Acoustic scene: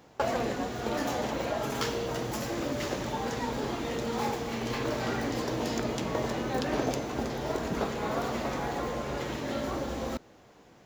crowded indoor